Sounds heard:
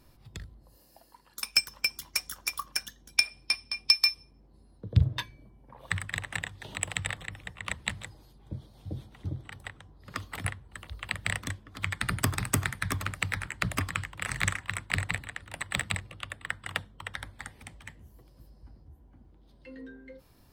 cutlery dishes, keyboard typing, phone ringing